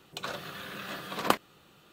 Disc drive close
DVD drive closing with a disc inserted.
cd, disc